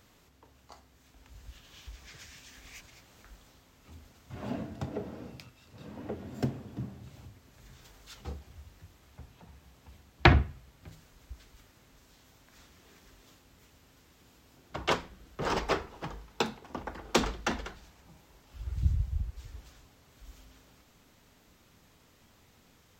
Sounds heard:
wardrobe drawer open close, window open close